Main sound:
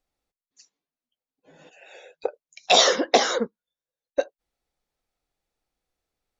cough